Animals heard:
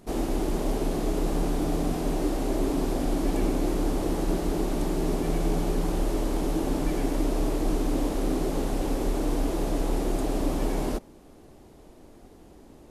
White-breasted Nuthatch